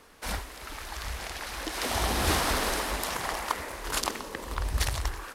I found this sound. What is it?
Sea Waves Rocky Beach Walk
Clean, close XY stereo recording of sea waves crushing in a beach located in Preveza, Greece while walking. Footsteps on rocky sand are audible.
field-recording, footsteps, rocky-sand, sand, sea, sea-waves, walking, waves, waves-crushing